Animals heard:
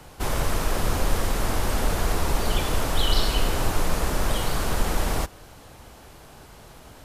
Red-eyed Vireo